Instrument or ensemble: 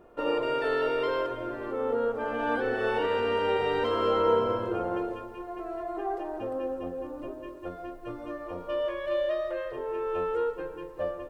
wind octet